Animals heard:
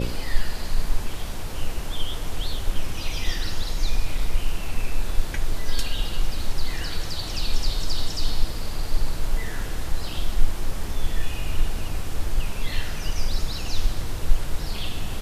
Chestnut-sided Warbler, Ovenbird, Pine Warbler, Red-eyed Vireo, Rose-breasted Grosbeak, Scarlet Tanager, Veery, Wood Thrush